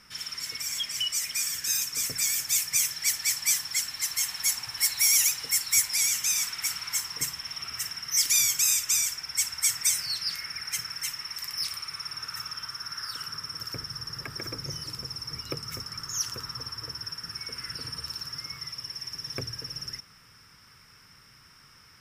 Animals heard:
White-rumped Shrike